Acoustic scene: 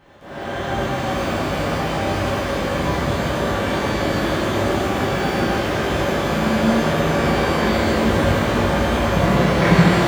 street